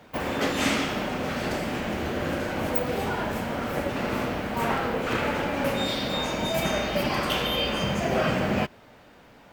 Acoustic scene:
subway station